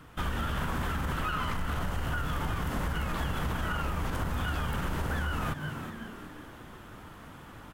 3D DIY Binaural Dummy head recording.
Set up to record something else in light rain, someone let some fireworks off. (behind, ~1 mile )
Several loud bangs wake up some seagullls.(managed to catch the last three bangs on record)
Roland Quad Capture to PC